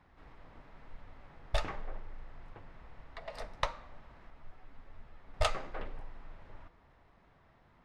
Jack cable plug-in
This is a sound of a cable jack being connected and disconnected from an input at MTG (UPF). MTG is a research group specialised in audio signal processing, music information retrieval, music interfaces, and computational musicology.
cable, input, jack, mtg, plug-in, upf